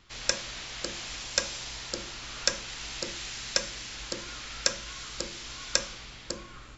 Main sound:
valve